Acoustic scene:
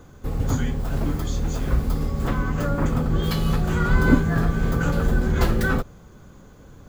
bus